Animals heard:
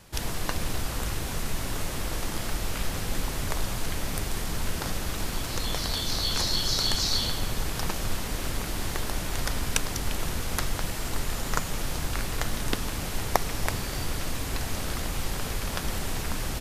Black-throated Green Warbler, Ovenbird